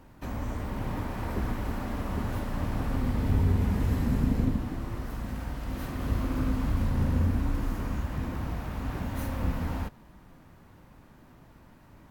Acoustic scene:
bus